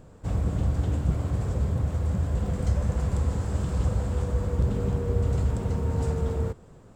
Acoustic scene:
bus